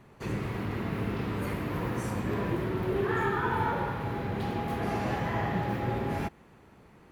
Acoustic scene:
subway station